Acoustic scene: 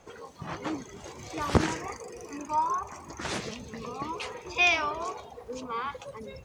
residential area